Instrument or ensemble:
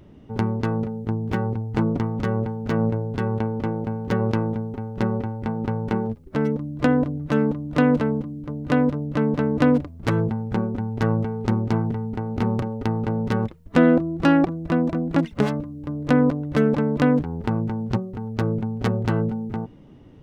acoustic guitar